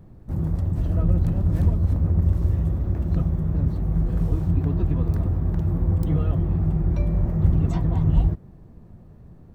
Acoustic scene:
car